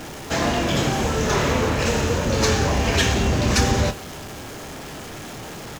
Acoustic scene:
subway station